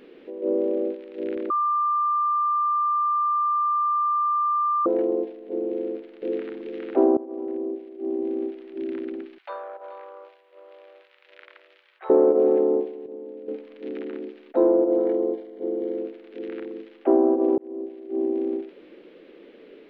Lofi Vinyl E-Piano Loop 95 BPM
Epiano, lo-fi, pack, sample